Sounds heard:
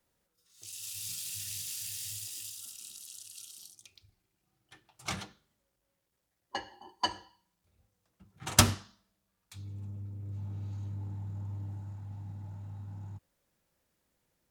cutlery dishes, microwave, running water